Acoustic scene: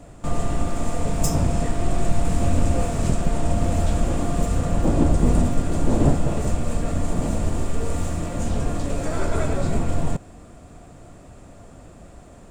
subway